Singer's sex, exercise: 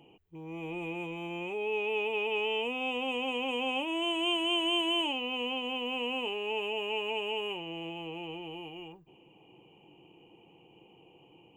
male, arpeggios